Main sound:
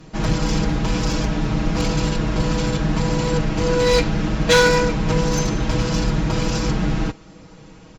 slide rail